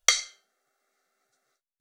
Sticks of God 017
drum, drumkit, god, real, stick